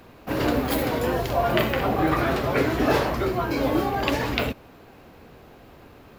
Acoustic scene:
restaurant